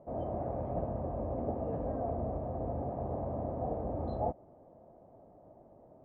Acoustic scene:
bus